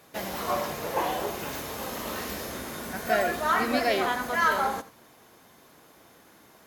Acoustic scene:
subway station